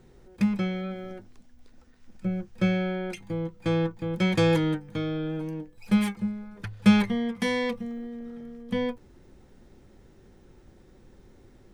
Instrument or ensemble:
acoustic guitar